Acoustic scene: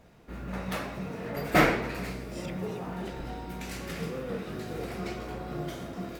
cafe